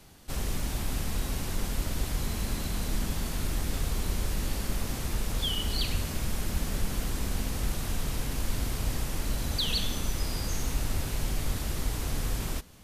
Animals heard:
Black-throated Green Warbler, Blue-headed Vireo, Winter Wren